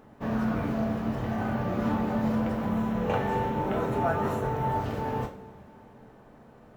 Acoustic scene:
crowded indoor